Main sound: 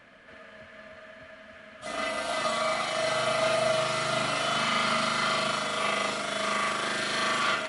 power saw